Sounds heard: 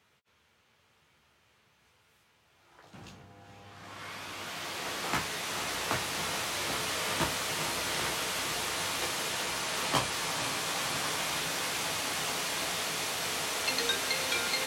phone ringing, vacuum cleaner